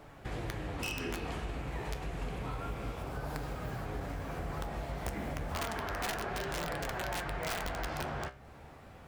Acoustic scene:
subway station